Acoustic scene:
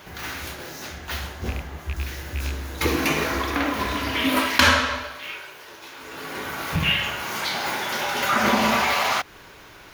restroom